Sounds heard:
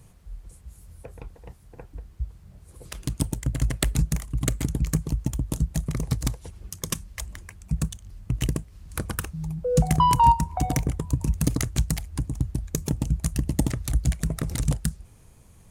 keyboard typing, phone ringing